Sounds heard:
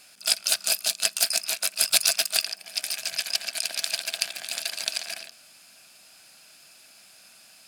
rattle